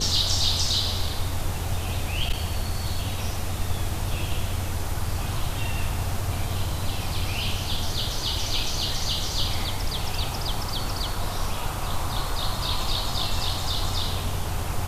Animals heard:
Black-throated Green Warbler, Blue Jay, Great Crested Flycatcher, Ovenbird, Red-eyed Vireo